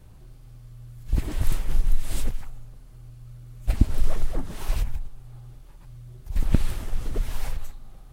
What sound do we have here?
Pull something out of pocket
Sound of something pulled out of a pocket or bag.
pocket, stuff, tug